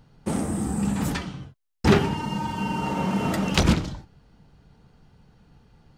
Recorded this cool sounding door in a hypermarket while shooting in Hungary. Open - close. Zoom h6 + NTG3.